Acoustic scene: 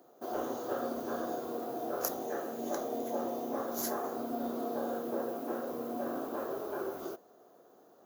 elevator